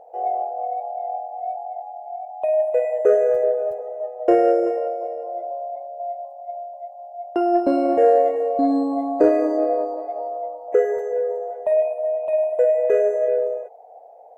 A sweet sounding Synth Piano - Light shaped Sine wave with a little reverb and delay effect ... Played in ---- . Created in Samplitude Music Studio with the Absynth 5 Synth and some internal effects. It´s an element of a glitchy Drum n Bass Track but quietly useful for other things like strethcing or backwards ...
Shape, Absynth, Ambience, wave, processed, Synthesis, Sine